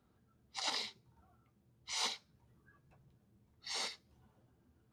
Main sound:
sniff